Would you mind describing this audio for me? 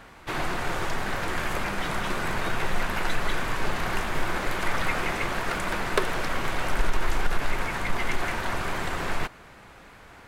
Short clip of heavy rain and birdsong.
Recorded with a rode NT-5 placed outside window pointing down towards gazebo roof.
Used Compression on sample
Raindrops, England, birds, Outside